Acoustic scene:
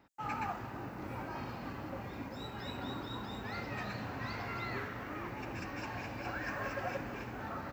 park